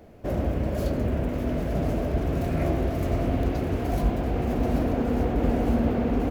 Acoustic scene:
subway